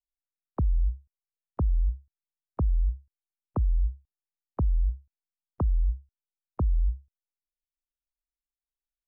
Deep Kick Solo-120.bpm
Tags: deep bass drum 120 120bpm loop beats rhythm
My Music
rhythm, 120bpm, deep, loop, 120, drum, beats, bass